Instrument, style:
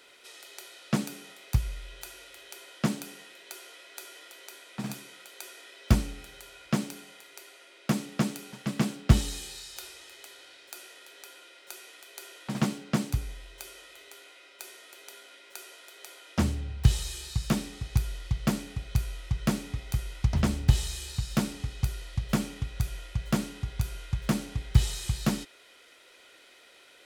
drum kit, jazz